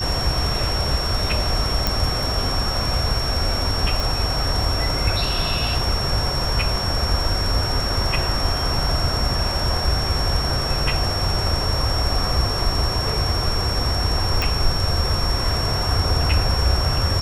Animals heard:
Red-winged Blackbird